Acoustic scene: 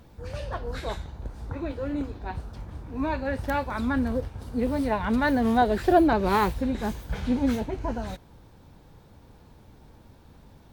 park